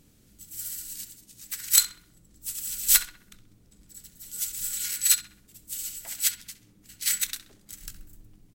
slinky Copy
coil, thrill, impact, evil, coins, machine, ghost, sac, garcia